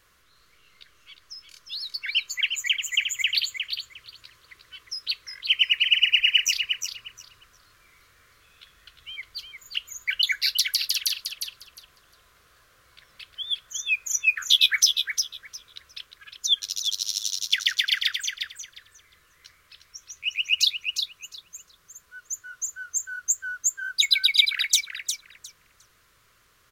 Nightingale song 2
Recorded at the same place as Nightingale song one ( forest north ofCologne, Germany), just one year later, in May 2003. In the background onecan hear the typical bird chorus of an early spring evening. Vivanco EM35 with preamp into Sony DAT-recorder.
field-recording, nightingale, bird, rossignol, spring, nature, usignolo, birdsong, rossinyol, forest, nachtegaal